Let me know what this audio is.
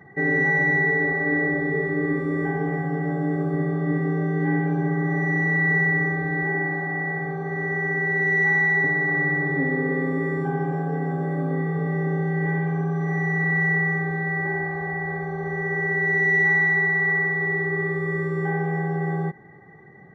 A strange discordant plaintive sound - original source material was a couple of guitar samples I recorded. These have been heavily processed and modulated. A bell-like sound creeps in. Part of my Atmospheres and Soundscapes pack which consists of sounds, often cinematic in feel, designed for use in music projects or as backgrounds intros and soundscapes for film and games.